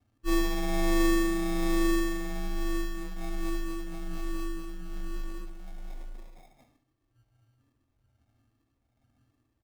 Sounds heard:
wind instrument and woodwind instrument, musical instrument, music